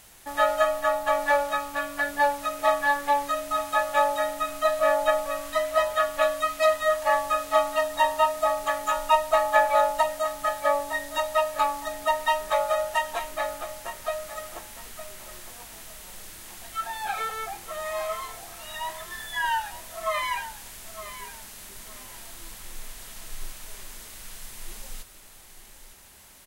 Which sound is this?
Raw recording of violin doodling recorded with the built in crappy microphones on an HP laptop with my ancient cool edit 96.
violin, improvization, noisy